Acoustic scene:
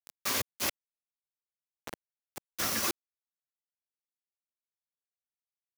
kitchen